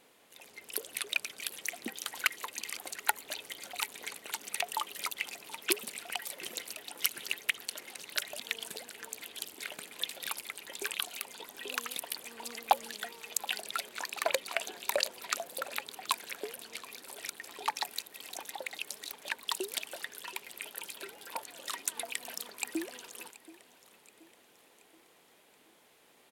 Medium Speed Dropping Water
Single Small Fountain recording, with Zoom H4